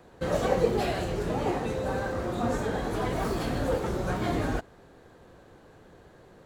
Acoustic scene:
crowded indoor